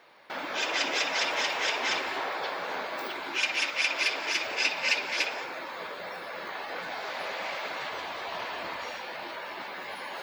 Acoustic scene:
park